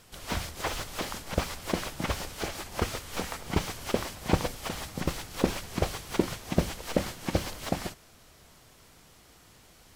carpet 10c startassneakers run
Running on carpet: low sneakers. Recorded with a ZOOM H2 in a basement of a house, normalized with Audacity.
footstep, steps, footsteps